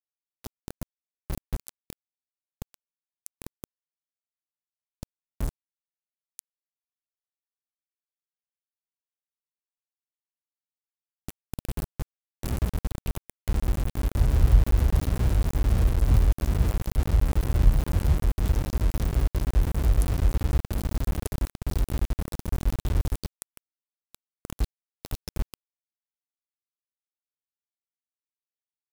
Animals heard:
Eurasian Skylark, Hawaii Amakihi